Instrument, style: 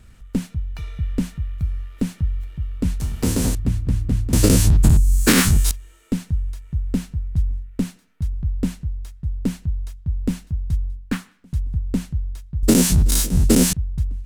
drum kit, rock